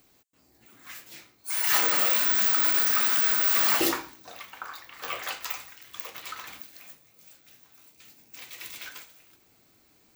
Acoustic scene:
restroom